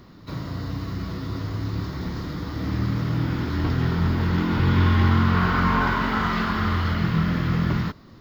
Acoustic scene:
street